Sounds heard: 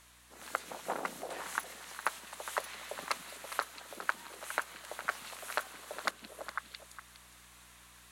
walk and footsteps